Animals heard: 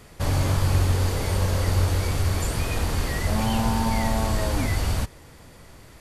Yellow-backed Oriole